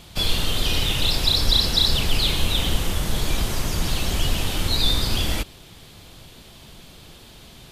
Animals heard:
Blue-headed Vireo, Chestnut-sided Warbler, Mourning Warbler, Red-eyed Vireo, Veery